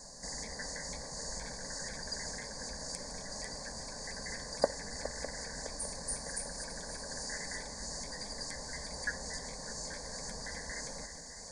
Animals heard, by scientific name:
Boana bischoffi, Sphaenorhynchus surdus